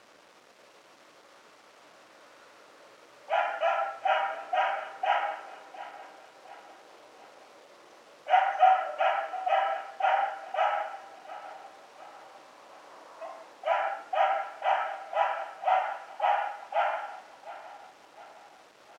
dog barking1
bark, barking, dog, dogs, pet